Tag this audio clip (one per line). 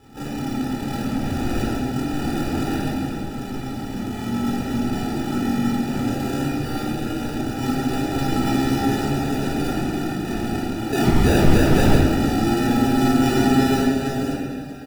nature
offroad